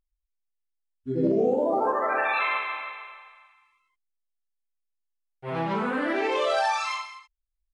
Level Up
Just a random sound I created in my piano. Originally it supposed to be a music, but after I failed making it, I decided to cut this part out.
The first one is the original version and the rest were alternate versions I created.
Made in 3ML Piano Editor
digital, effect, game, level, random, sfx, sound, up, various